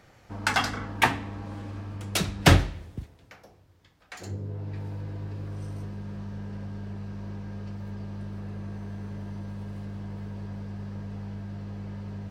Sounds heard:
microwave